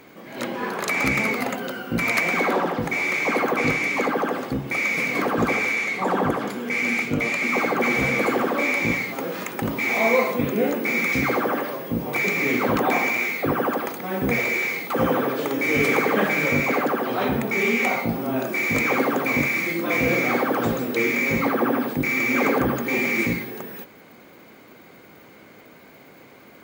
Sounds of Space Invaders arcade game.
UPD: changed the name, it was previously called Galaxian by a mistake
game, sound-sound, buttons, arcade, joystick